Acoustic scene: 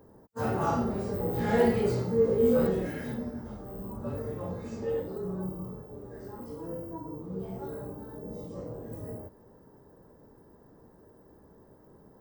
crowded indoor